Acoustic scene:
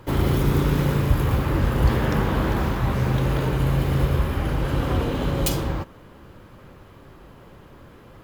residential area